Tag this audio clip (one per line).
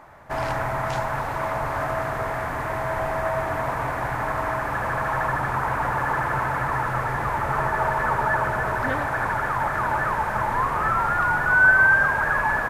field-recording
hydrophone
siren